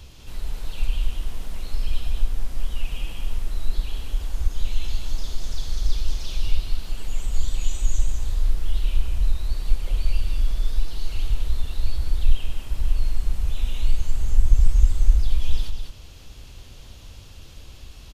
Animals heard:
Black-and-white Warbler, Eastern Wood pewee, Ovenbird, Red-eyed Vireo